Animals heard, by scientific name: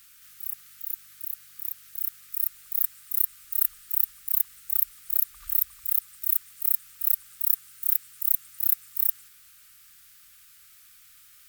Platycleis sabulosa